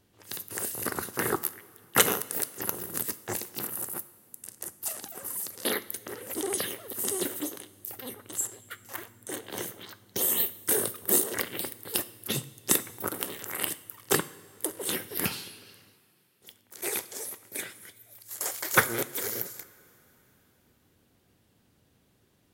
The sound take is mono despite the stereo file.
I wanted it to sound cartoonish